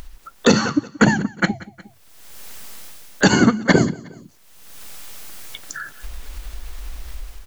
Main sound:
cough